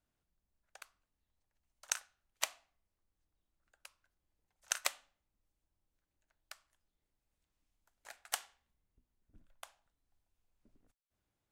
Airsoft Gun cock
Airsoft Rifle being Cocked: Spring Action, Spring Pulled back. Recorded with Recorded with Zoom H4n recorder on an afternoon indoors in Centurion South Africa, and was recorded as part of a Sound Design project for College. A gas powered Airsoft rifle was used
Airsoft, Airsoft-Rifle, cocking, Gun, Mag, Magazine, owi, Rattle, Rifle, sfx, Weapon